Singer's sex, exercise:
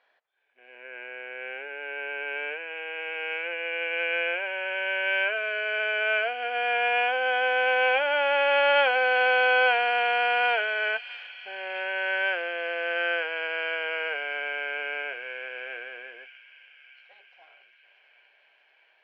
male, scales